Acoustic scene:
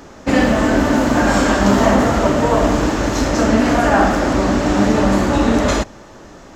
subway station